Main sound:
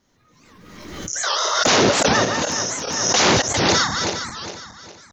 cough